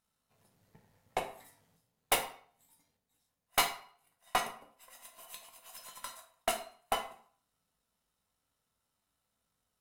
metal clanks
clang, clank, impact, metallic, ting